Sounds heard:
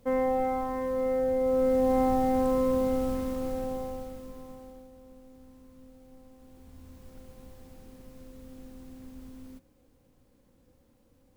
piano, keyboard (musical), musical instrument, music